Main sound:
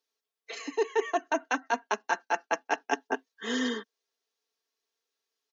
laughter